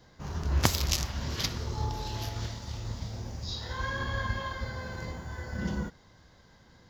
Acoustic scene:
elevator